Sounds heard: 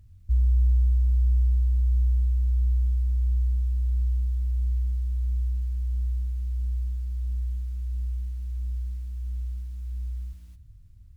piano, keyboard (musical), musical instrument, music